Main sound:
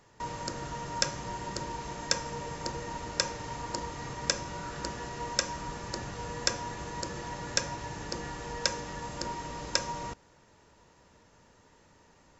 valve